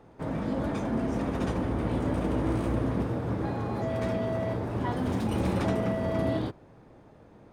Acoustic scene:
bus